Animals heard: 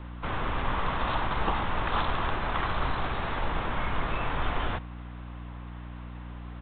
Black-throated Blue Warbler, Swainson's Thrush